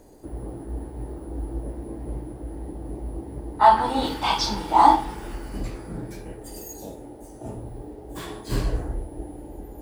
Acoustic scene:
elevator